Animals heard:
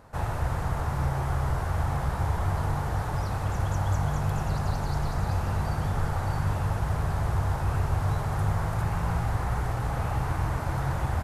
American Goldfinch